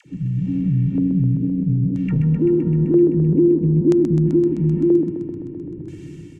Flying in a plane looking at clouds filled with lightning.